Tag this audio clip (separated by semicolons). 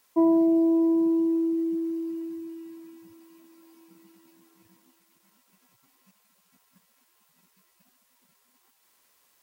acoustic; guitar; nylon-guitar; single-notes